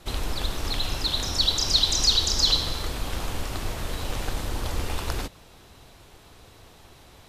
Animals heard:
Ovenbird